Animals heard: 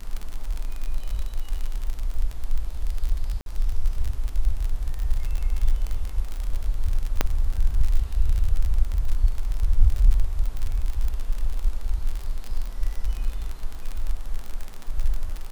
Hermit Thrush, Northern Parula, Red-winged Blackbird